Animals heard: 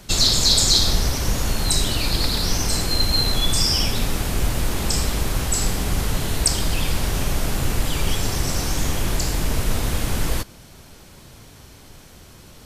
Black-throated Blue Warbler, Black-throated Green Warbler, Blackburnian Warbler, Eastern Chipmunk, Ovenbird, Red-eyed Vireo